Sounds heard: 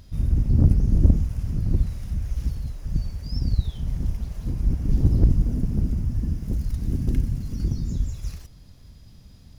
wind, bird, wild animals, animal